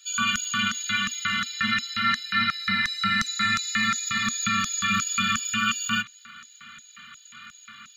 THE REAL VIRUS 06 - BELL DRONE - G#3
Drone bell sound. Ambient landscape. All done on my Virus TI. Sequencing done within Cubase 5, audio editing within Wavelab 6.